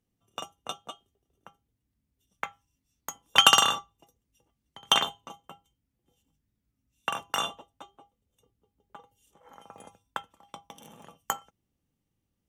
A large wine bottle being dropped onto concrete and kicked around